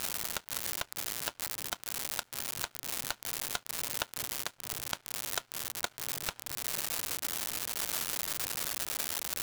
A real metronome!
metronome, sound